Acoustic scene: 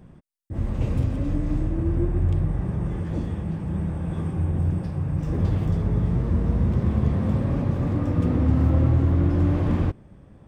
bus